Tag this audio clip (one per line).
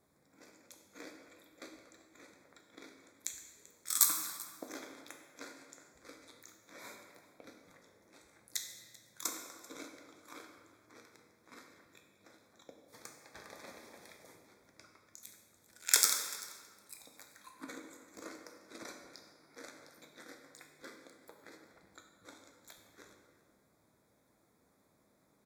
crunchy
OWI
chewing
crisps
dry-food
sfx
chips
sound-effect
eating